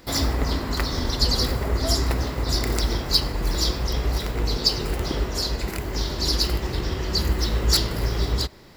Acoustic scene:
park